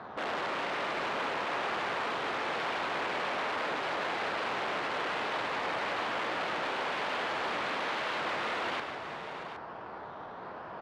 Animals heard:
American Goldfinch